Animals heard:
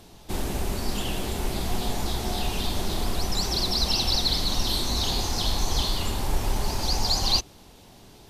Chestnut-sided Warbler, Ovenbird, Red-eyed Vireo